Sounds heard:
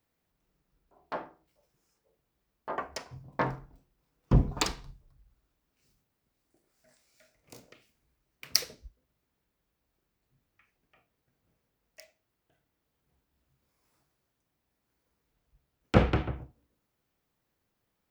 door open close, light switch, wardrobe drawer open close